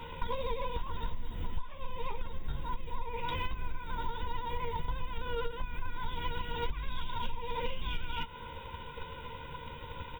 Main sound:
mosquito